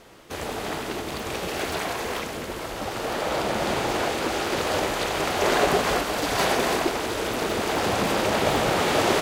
ambient Norway Nyksund shore waves hitting rocks close perspective stereo ORTF 8040
This ambient sound effect was recorded with high quality sound equipment and comes from a sound library called Harbours Of Norway which is pack of 25 audio files with a total length of 167 minutes.
ambient, harbour, myre, ocean, shore, waves